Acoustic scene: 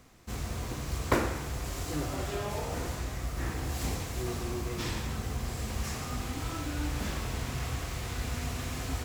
restaurant